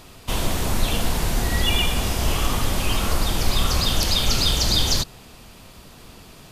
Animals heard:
American Crow, Ovenbird, Red-eyed Vireo, Wood Thrush